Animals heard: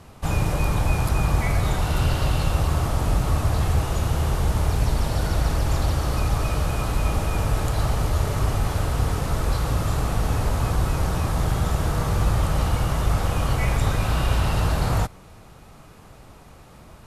Red-winged Blackbird, Tufted Titmouse